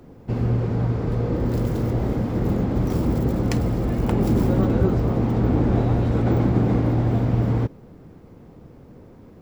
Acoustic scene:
subway